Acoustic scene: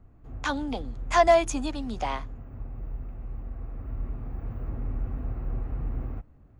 car